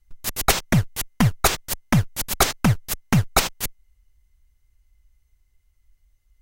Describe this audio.
Beats recorded from the Atari ST